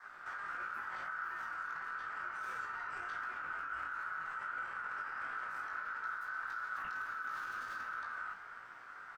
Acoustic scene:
bus